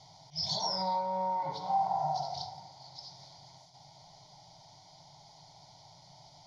Single moo, some bird chirps in background. Matched Stereo Pair (Clippy XLR, by FEL Communications Ltd) into Sound Devices Mixpre-3
barn, cattle, cow, farm, moo, mooing